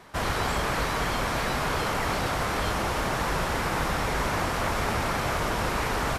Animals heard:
Bronze-winged Parrot